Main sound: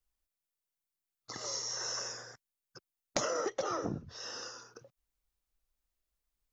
cough